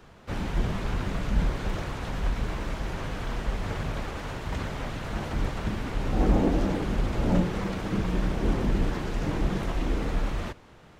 A brief mono recording of an afternoon thunderstorm. There is a tad of background traffic noise.